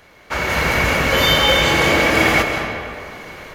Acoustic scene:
subway station